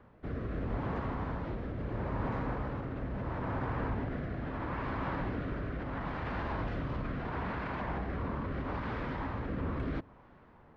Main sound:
siren